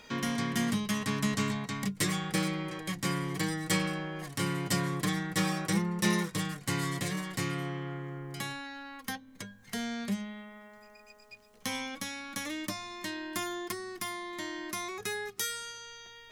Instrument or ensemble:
acoustic guitar